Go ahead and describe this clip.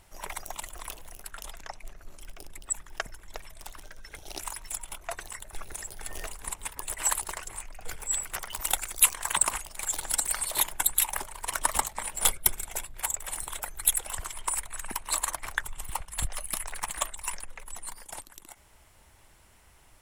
Critters creeping
Various layers of things scraping to create a visceral sound bed that evokes creepy crawly things. Created using various wire brushes slowly scraping against different surfaces.
animals, bugs, crawling, creature, creepy, cringe, disgusting, haunted, horror, insects, monster, scary, swarm, terror, uncomforable, visceral